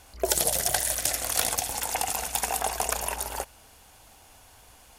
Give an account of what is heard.
office watercoolermono
Sounds of a small office recorded with Olympus DS-40 with Sony ECMDS70P. Monophonic recording of a water cooler dispensing water.
office, field-recording, cooler, water